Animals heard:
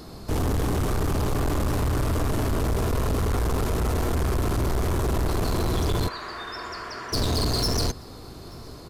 Winter Wren